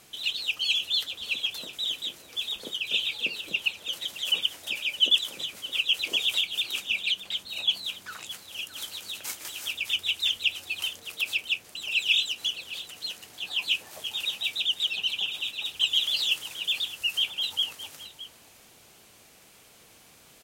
chicks in hen house low ceiling barn room crispy
room, low, ceiling, hen, chicks, house, barn